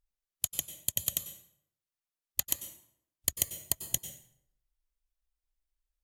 Mouse clicking 002
High quality recording of a computer mouse...